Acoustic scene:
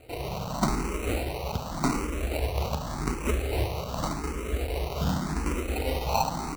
elevator